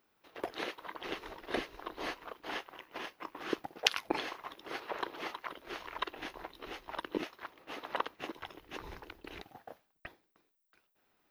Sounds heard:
chewing and mastication